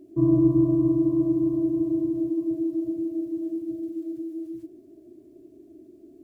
20180408 Oven rack
bell-like, clang, experiment, experimental-percussion, hit, kitchen-items, metal, metallic, onesounperday2018, oven, steel, ting